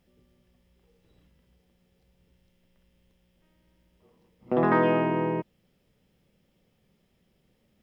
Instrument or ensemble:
electric guitar